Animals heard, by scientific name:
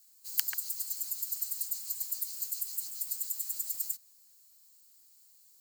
Decticus albifrons